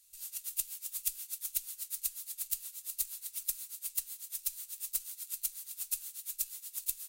Jerusalema 124 bpm - Shaker - 4 bars
This is part of a set of drums and percussion recordings and loops.
Shaker rhythm loop.
I felt like making my own recording of the drums on the song Jerusalema by Master KG.
rhythm, loop